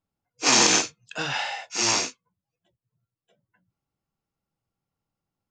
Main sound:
sniff